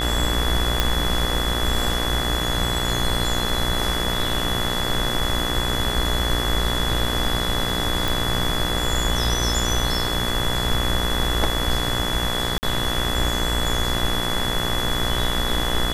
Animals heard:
Blackburnian Warbler, Blue-headed Vireo, Brown Creeper, Yellow-rumped Warbler